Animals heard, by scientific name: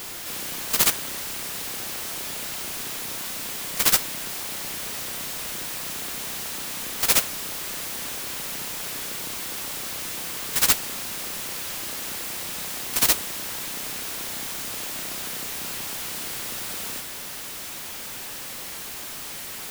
Pholidoptera griseoaptera